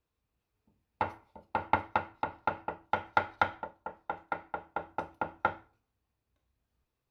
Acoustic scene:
kitchen